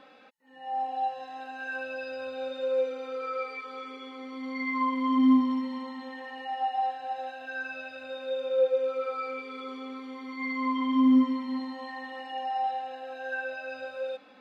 Spooky - Dramatic Violins. Logic Pro Samples processed with Valhalla Pitch Delay and Reverb.
Dramatic, Spooky, Glide, Sweeping, Violins, Glassy